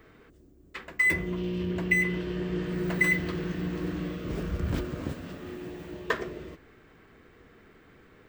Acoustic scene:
kitchen